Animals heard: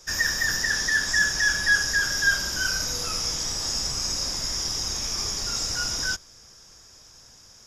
Buff-throated Woodcreeper, Hauxwell's Thrush